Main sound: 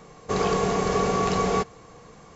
pump